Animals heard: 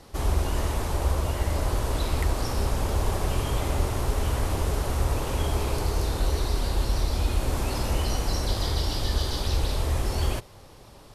Gray Catbird, Northern Waterthrush